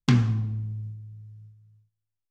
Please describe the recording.
DW drum kit, used: Sennheiser e604 Drum Microphone, WaveLab, FL, Yamaha THR10, lenovo laptop
drum, drums, DW, hit, kit, mid, percussion, tom